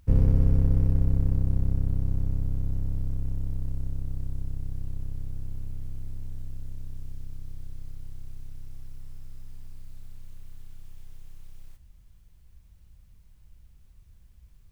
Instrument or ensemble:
fm piano